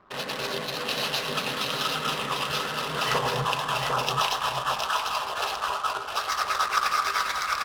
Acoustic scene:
restroom